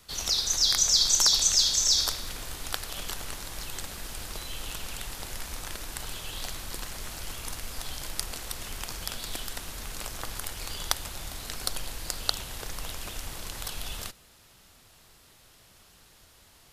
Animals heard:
Eastern Wood pewee, Ovenbird, Red-eyed Vireo